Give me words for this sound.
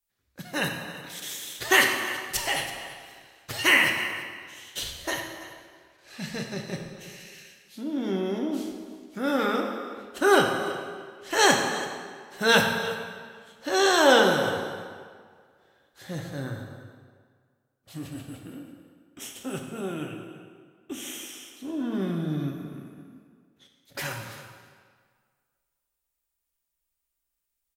AS012949 excitement
voice of user AS012949
provocation, male, incitation, voice, wordless, instigation, incitement, human, man, excitement, vocal